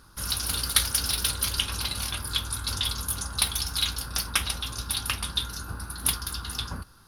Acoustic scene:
kitchen